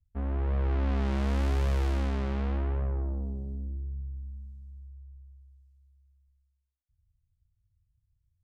SynthesizerPulse made with Roland Juno-60